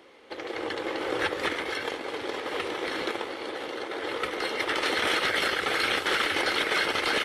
top toy 191210
19.12.2010: about. 19.30. top toy sound. M1 supermarket in Poznan.
field-recording, soundtoy